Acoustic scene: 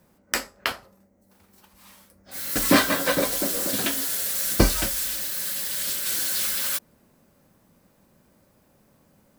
kitchen